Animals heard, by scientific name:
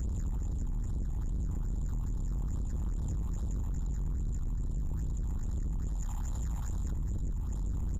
Pteronemobius heydenii